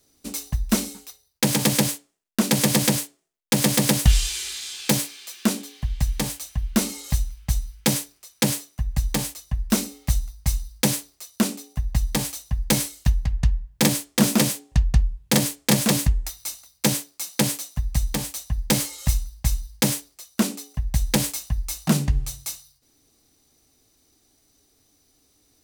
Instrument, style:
drum kit, funk